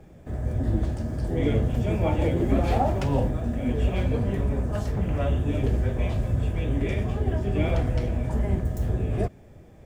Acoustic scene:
crowded indoor